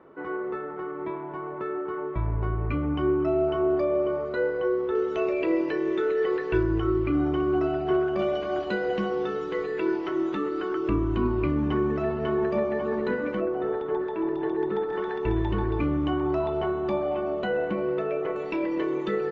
ดนตรีอินโทร-บรรเลง
music intro function